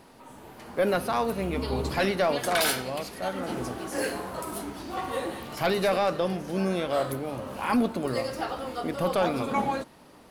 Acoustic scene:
cafe